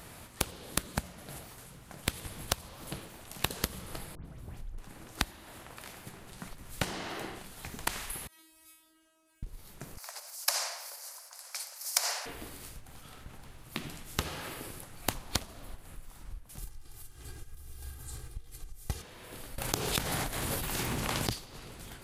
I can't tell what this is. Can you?
boxing with bag
Boxing with training bag in gym. this is a solo boxer practicing in a large room recorded with a zoom H4n used as you want.